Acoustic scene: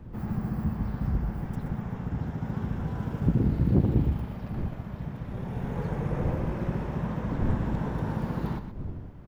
street